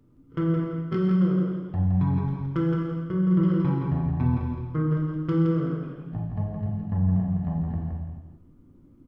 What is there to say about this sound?
Electric bass guitar loop 4 bpm 110
Thank you for listening and I hope you will use the bass loop well :-)